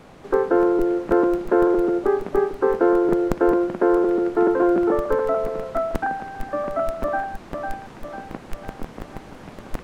Quilty's Old School Piano
A absolutely priceless piano line. This is one of my favorites. By me, might fit into a house song or something. Thanks for all the downloads :D
big-beat, piano, classic, house